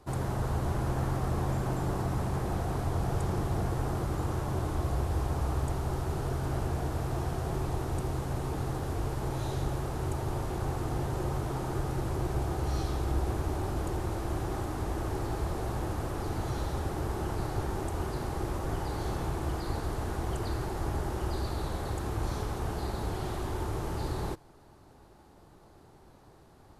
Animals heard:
American Goldfinch